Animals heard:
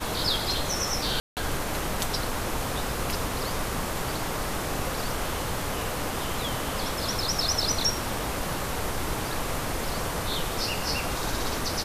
Dusky Flycatcher, Fox Sparrow, MacGillivray's Warbler, Mountain Quail, Western Tanager